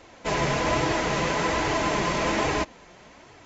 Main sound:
fan